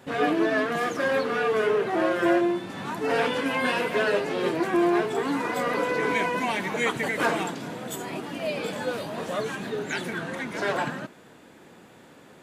Chinatown Band Tune Up
Pre funeral march the band prepares to play through the march.